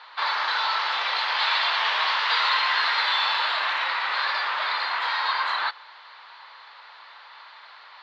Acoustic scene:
street